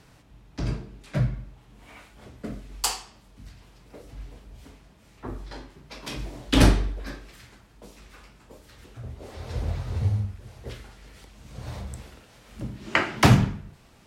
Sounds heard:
door open close, footsteps, light switch, wardrobe drawer open close